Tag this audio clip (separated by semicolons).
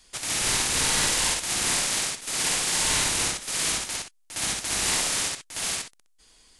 atmosphere; dry; fx; hollow; insects; minimal; minimalistic; noise; raw; sfx; silence